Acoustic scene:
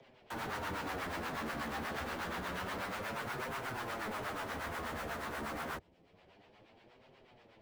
street